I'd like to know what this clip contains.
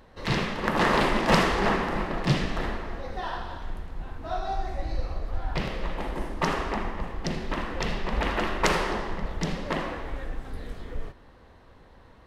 Flamenco classes
Sound coming from open windows in distance about 10m